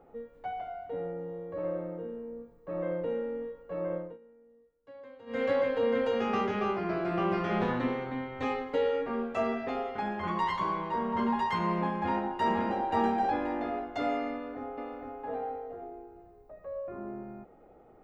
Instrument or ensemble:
solo piano